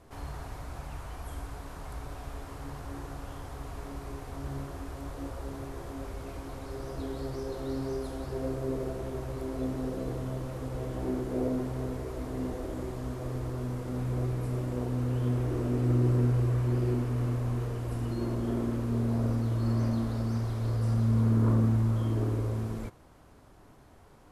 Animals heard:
Common Yellowthroat